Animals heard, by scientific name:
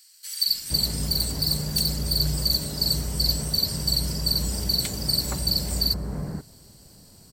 Gryllus pennsylvanicus